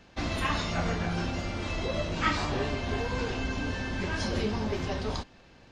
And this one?
athens restaurant
greek, restaurant, athens